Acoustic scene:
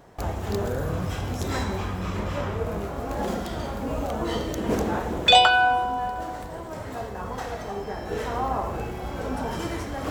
restaurant